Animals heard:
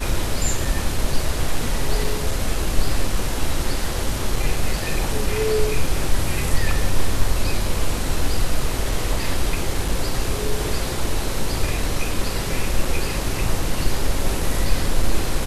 White-tipped Dove